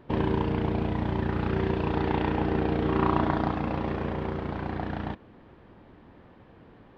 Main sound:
helicopter